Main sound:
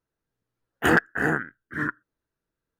throat clearing